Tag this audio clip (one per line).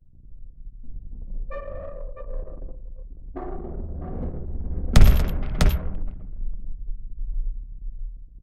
industrial
open